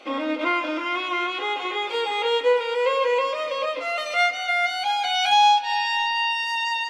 Baroque 06 - Scale Improvising (Take 2)
Baroque Phrases on Violin. Improvising on a Whole G Major Scale while Ornamenting. (AGAIN!)
Baroque, Improvising, Ornamentation, Phrasing, Scales, Trills, Violin